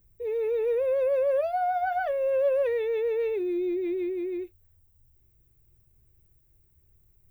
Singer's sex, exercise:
female, arpeggios